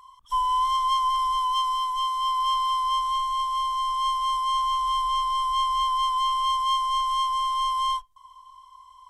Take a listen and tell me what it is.
long tone vibrato pan pipe C3
c3, pan, pipe